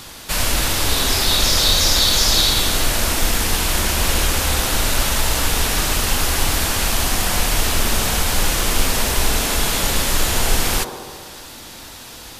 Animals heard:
Ovenbird